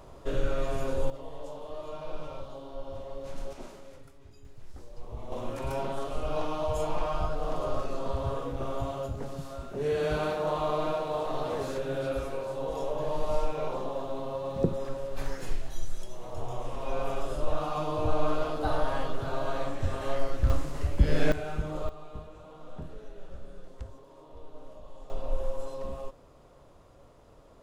ganze gompa monks དཀར་མཛེས
dr1 field recording inside Ganze Gompa, Tibet, of the monks morning meditation prayer ritual.
དཀར་མཛེས